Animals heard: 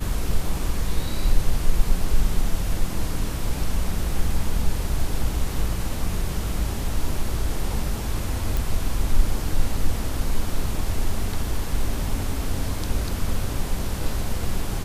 Hermit Thrush